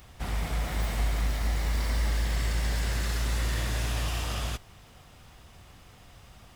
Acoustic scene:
street